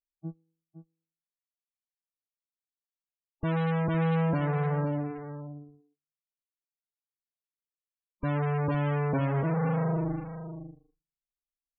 100 12 inch nails twang gut 01
melodic, 12, loop, free, inch, twang, gut, sound, nails, organic